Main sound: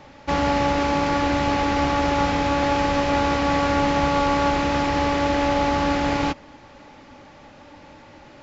fan